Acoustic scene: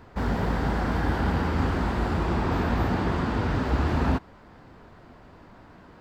street